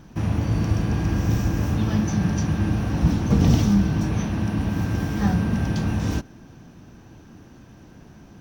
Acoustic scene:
bus